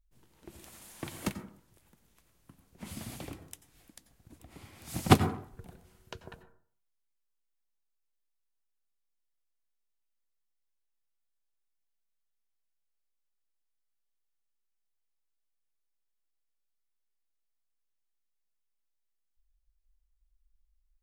recorded with a zoom mic
drawers in and out
home, indoors, household